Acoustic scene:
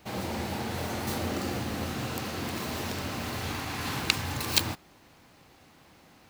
restaurant